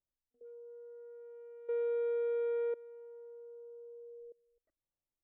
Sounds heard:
wind instrument and woodwind instrument, musical instrument, music